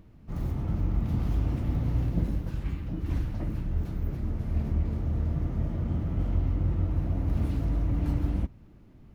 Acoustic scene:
bus